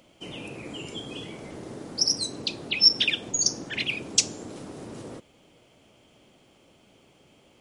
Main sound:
bird chirp